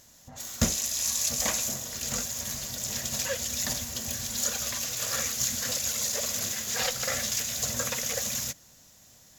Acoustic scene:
kitchen